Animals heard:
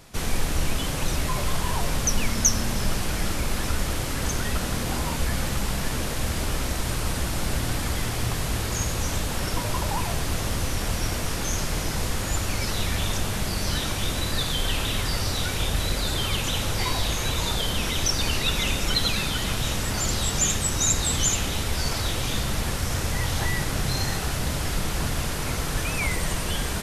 Montezuma Oropendola, Rufous-breasted Wren, Rufous-tailed Hummingbird, Yellow-crowned Euphonia